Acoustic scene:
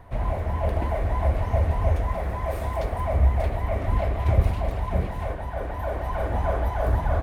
bus